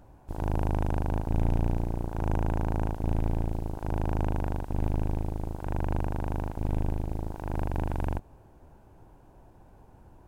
Cat purring
My 3mth old Scottish Fold purring VERY loudly.